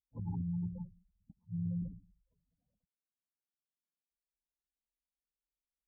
chair moving
sliding or moving of a chair.
chair, moving, OWI, sliding, squeaky